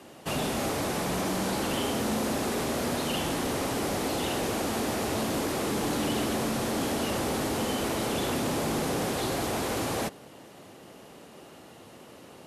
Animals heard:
Red-eyed Vireo